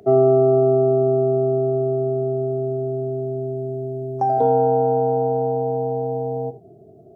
Song6 RHODES Do 3:4 80bpms
beat, bpm, blues, rythm, 80, Rhodes, Do, Chord, loop, HearHear